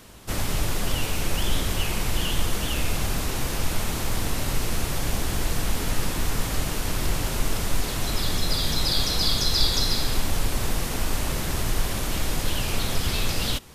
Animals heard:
Ovenbird, Scarlet Tanager